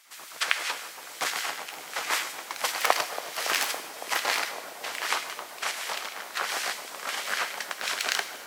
carpet 18a trekkingboots walk
Walking on carpet: trekking boots. Recorded with a ZOOM H2 in a basement of a house, normalized with Audacity.
steps, footsteps, footstep